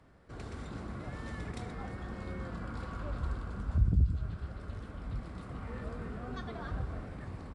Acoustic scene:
park